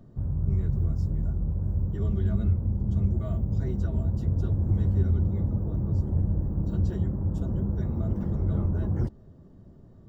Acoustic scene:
car